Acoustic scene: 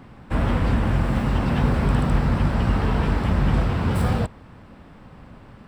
residential area